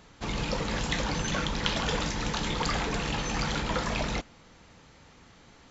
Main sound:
pump